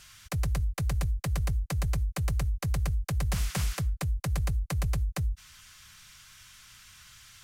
Wii resort - Swordplay [Showdown] Theme
Cool Wii Sports Resort Swordplay Showdown/sound-alike theme that's pretty close to the real theme, but created in FL studio 12 and not recorded from the Wii.
Resort, Showdown, Showdown-Theme, Sports, Swordplay, Theme, Wii